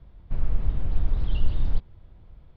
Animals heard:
Ovenbird, Red-eyed Vireo